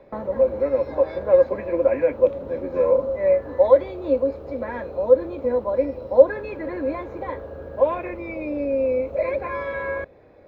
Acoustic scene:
car